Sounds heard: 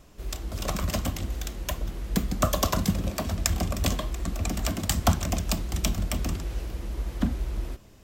keyboard typing